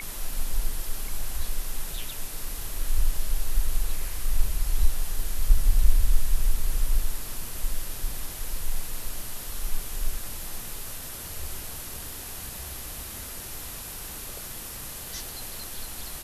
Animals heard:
Eurasian Skylark, Hawaii Amakihi